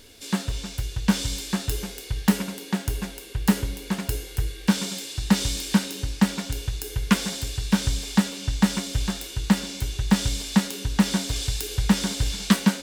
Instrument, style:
drum kit, rock